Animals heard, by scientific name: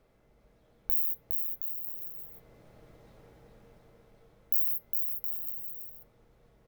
Isophya plevnensis